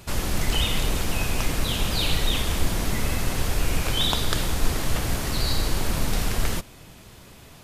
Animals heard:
American Robin, Blue-headed Vireo